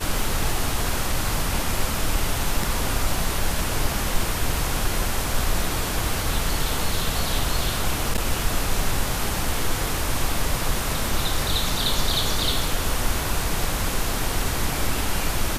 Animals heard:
Ovenbird